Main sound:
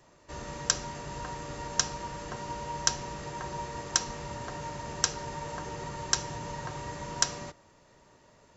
valve